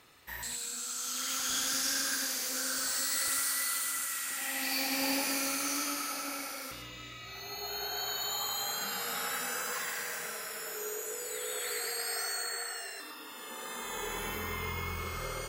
Space Drone 19
This sample is part of the "Space Drone 2" sample pack. 5 minutes of pure ambient space drone. Mainly higher frequency screams & space noises.